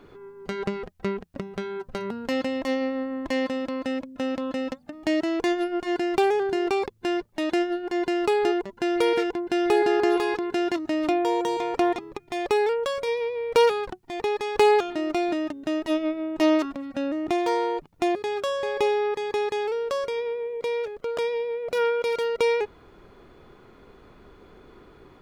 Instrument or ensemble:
acoustic guitar